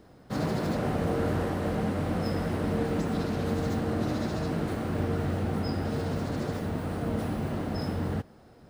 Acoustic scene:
residential area